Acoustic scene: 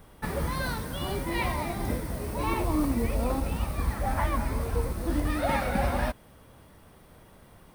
park